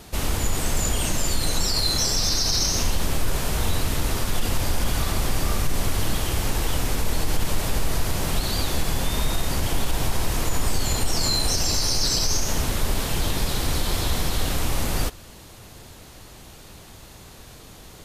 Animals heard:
Black-throated Blue Warbler, Blackburnian Warbler, Eastern Wood pewee, Ovenbird, Red-eyed Vireo, Yellow-rumped Warbler